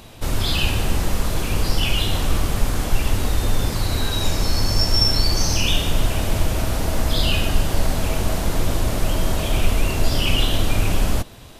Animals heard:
American Robin, Black-throated Blue Warbler, Black-throated Green Warbler, Red-eyed Vireo